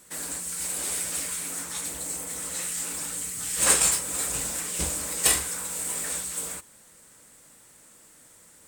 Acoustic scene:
kitchen